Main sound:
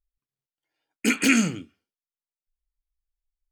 throat clearing